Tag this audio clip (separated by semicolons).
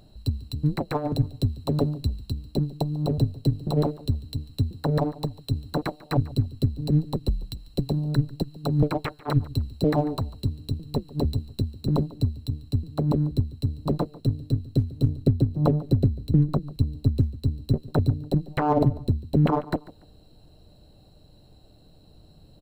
analog; kyiv; synth